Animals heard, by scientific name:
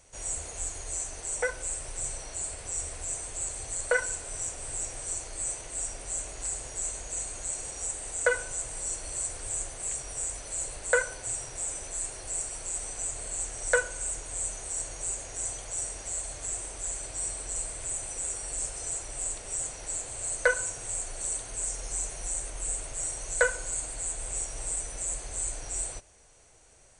Boana faber